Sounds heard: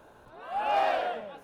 shout, human voice